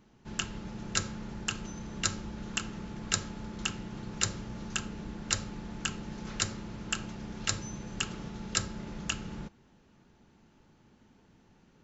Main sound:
valve